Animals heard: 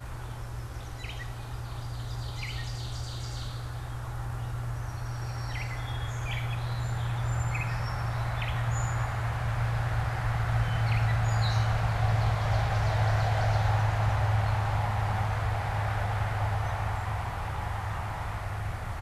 Gray Catbird, Ovenbird, Song Sparrow